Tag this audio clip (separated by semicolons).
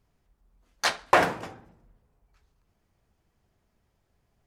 slap; bang; metal; impact; shot; hit; hockey